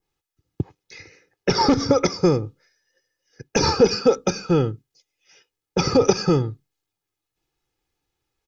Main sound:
cough